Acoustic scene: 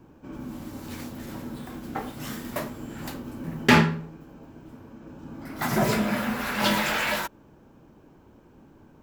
restroom